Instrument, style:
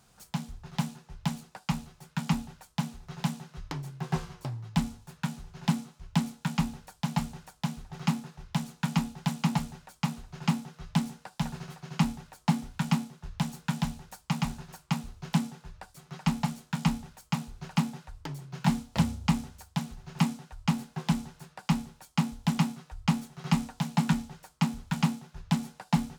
drum kit, neworleans